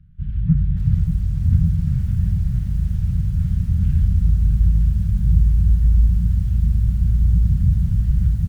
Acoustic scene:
bus